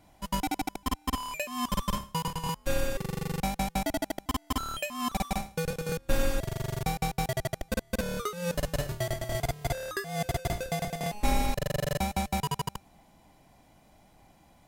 A quick glitch sound I made.